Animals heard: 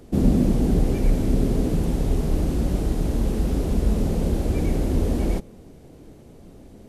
White-breasted Nuthatch